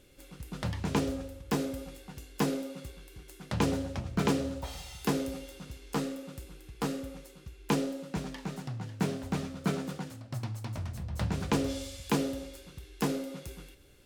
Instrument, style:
drum kit, rock